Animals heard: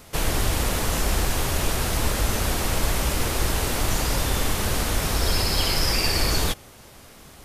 American Robin, Orange-crowned Warbler